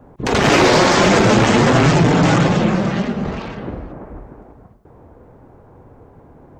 Missile firing fl
New Missile firing sound for the Shatter Worlds freelancer mod.
Made using a sonic boom and thunder